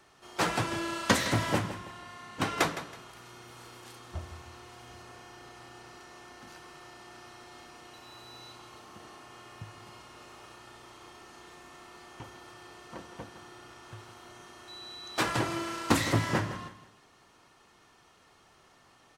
paper cutter machine newspaper hydraulic or air pressure mechanical 4 cuts